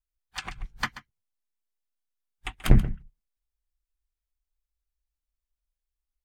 Foley Opening & Closing Bedroom Door
bedroom, camera, can, car, common, door, film, foley, foot, garage, house, household, jump, kodak, light, step, switch, trash, trash-can